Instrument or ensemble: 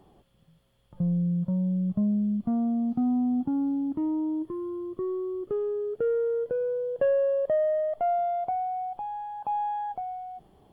electric guitar